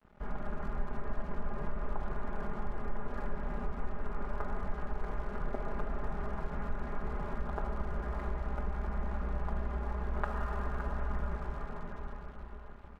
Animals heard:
Black-throated Green Warbler